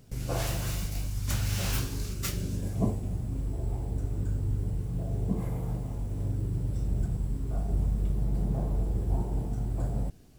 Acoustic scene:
elevator